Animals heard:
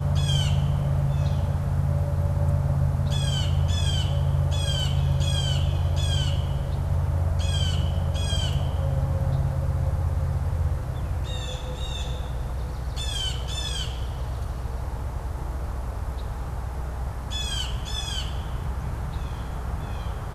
Blue Jay